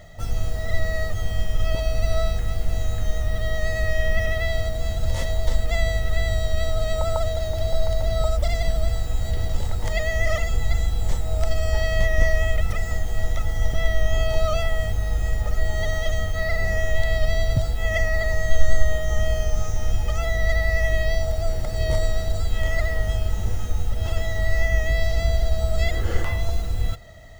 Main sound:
mosquito